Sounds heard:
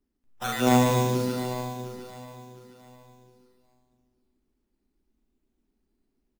speech synthesizer, speech, human voice